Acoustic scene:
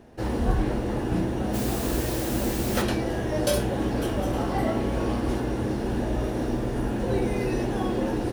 cafe